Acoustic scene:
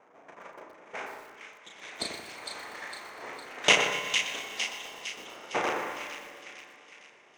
kitchen